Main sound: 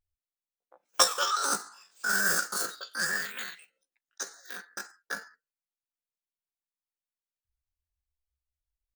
throat clearing